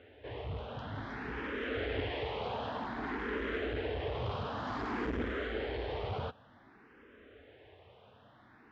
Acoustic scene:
street